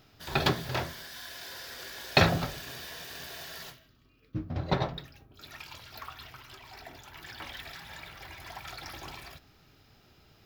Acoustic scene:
kitchen